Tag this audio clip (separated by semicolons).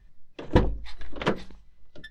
outside; door; car; open